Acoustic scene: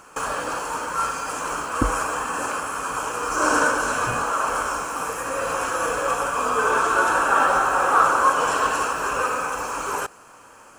subway station